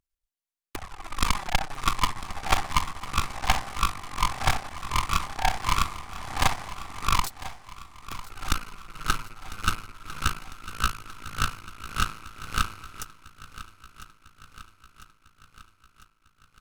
Various repetitive engine thrums and scientific glitches.